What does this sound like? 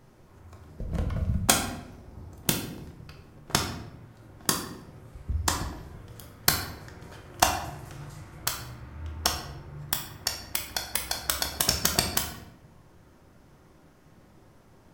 We will use this sounds to create a sound postcard.
spain, sonicsnaps, sonsdebarcelona, doctor-puigvert, barcelona